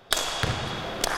aplause-bot
Aplauso y un bote
aplauso, basket, field-recording